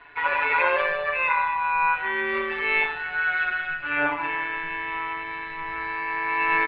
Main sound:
violin